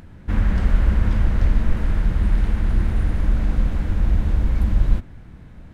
light sunday city traffic
Recorded in Esbjerg, Denmark, on a Sunday afternoon. Not much traffic. Just a few cars and a bus is passing. Sony HI-MD walkman MZ-NH1 minidisc recorder and two Shure WL183